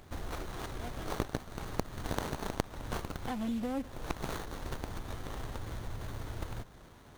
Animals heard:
Red-eyed Vireo